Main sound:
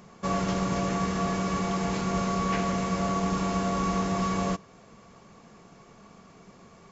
pump